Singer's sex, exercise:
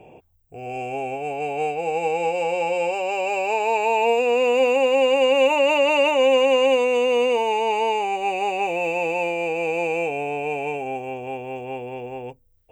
male, scales